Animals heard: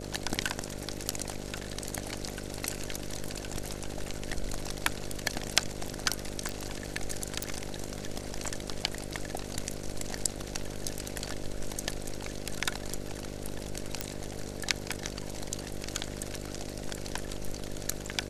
Hawaiian Petrel